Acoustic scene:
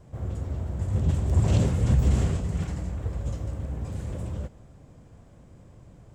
bus